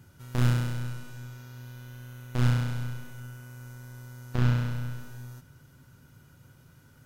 Ratatech Dark Noise tested with a VST delay. Notes played with a virtual midi sequencer implemented in Pure Data
analog-synthesizer, delay, noise